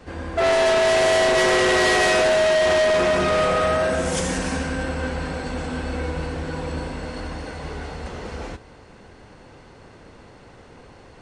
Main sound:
train